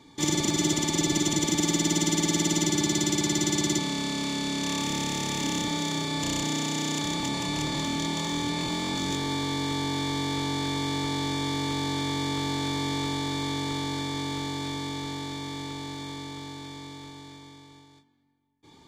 Guitar loop large DJ
electronic, electro, house, Guitar, loop, Acoustic, psyco